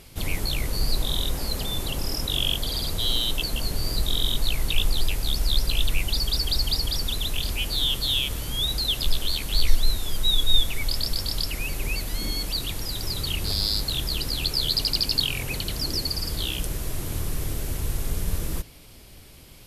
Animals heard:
Eurasian Skylark